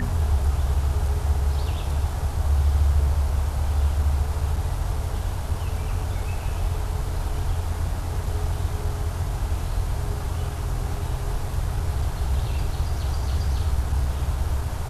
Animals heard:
Ovenbird, Red-eyed Vireo